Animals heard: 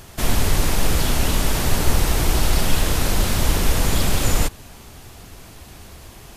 Blackburnian Warbler, Red-eyed Vireo